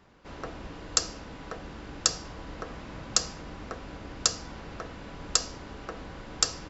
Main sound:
valve